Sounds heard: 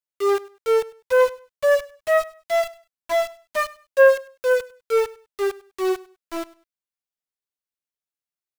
wind instrument and woodwind instrument, musical instrument, music